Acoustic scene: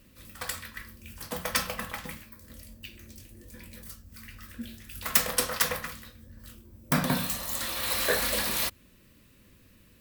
restroom